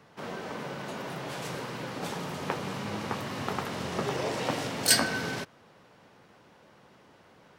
City Street Weekend
In a busy shopping & cafe street with families, a bus and other traffic passing by. Original recording with no post-processing.